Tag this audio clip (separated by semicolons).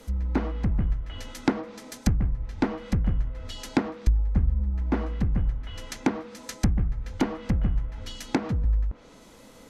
dance; funk